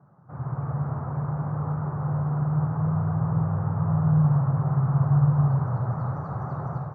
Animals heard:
Northern Cardinal, Ovenbird